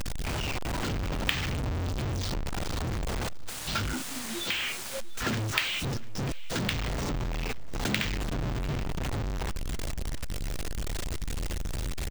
Pool Table hit ball with Pool cue and ball roll hits balls
Many different ways the balls hit each other and rolls
OWI, Table, Pool